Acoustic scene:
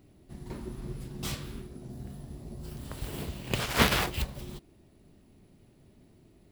elevator